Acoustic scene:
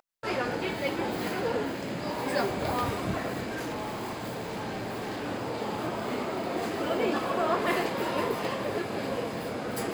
crowded indoor